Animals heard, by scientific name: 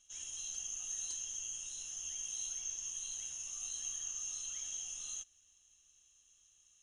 Leptodactylus fuscus